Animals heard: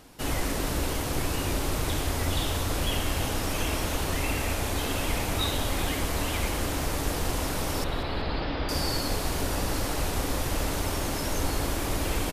American Robin, Hermit Warbler, Orange-crowned Warbler, Red-breasted Nuthatch